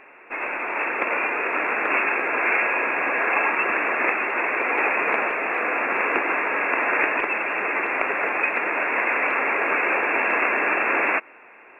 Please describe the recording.
9366.77 kHz LSB
Signals recorded at 9366.77 kHz, lower sideband.